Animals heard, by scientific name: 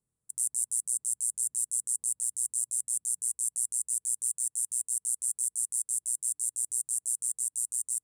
Diceroprocta texana